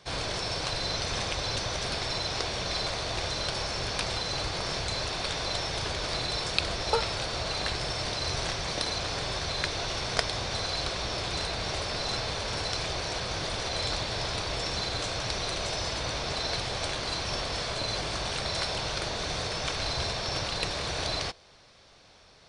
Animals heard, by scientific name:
Boana faber